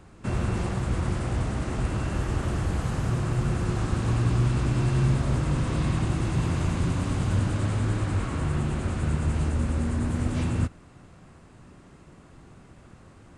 traffic jupiter carport
Sounds of the city and suburbs recorded with Olympus DS-40 with Sony ECMDS70P. Sounds of the street and passing cars.
city, field-recording, traffic